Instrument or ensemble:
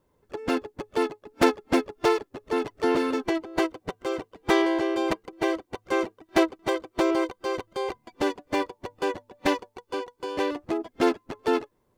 acoustic guitar